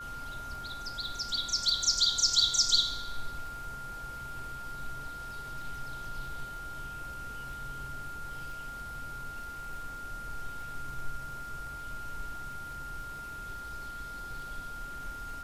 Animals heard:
Common Yellowthroat, Ovenbird